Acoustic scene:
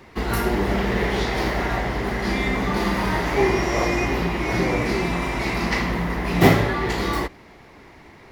cafe